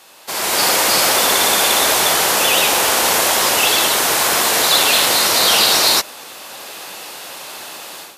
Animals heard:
Ovenbird, Red-eyed Vireo, Song Sparrow